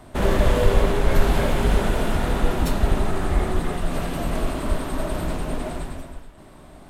engine3 down
A machine decelerating. A whine stutters and drops revealing the engine noise underneath.
accelerating, decelerating, engine, hum, machine, slowing, slowing-down, train